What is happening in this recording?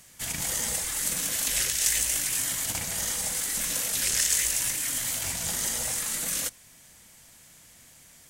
slot cars02
The sound of a small electric toy car being "driven" around a small oval of plastic track. There are two places where the two parallel slots cross each other, accounting for some of the regular "click-clack" noise.
This particular car completes 9 laps before "crashing". It sounds heavier and "looser" than the car in sample 01.
Recorded using an M-Audio Micro-Track with the stock "T" stereo mic held about 6" above the center of the oval.
1960s, ho, electric, scale, toy, slot-car